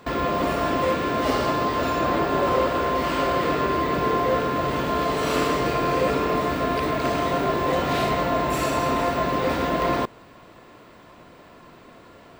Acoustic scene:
restaurant